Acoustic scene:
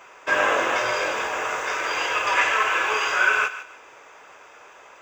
subway